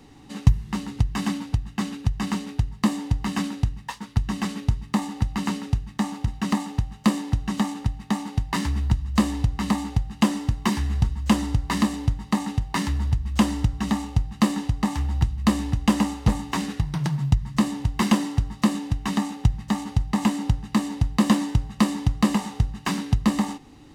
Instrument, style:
drum kit, country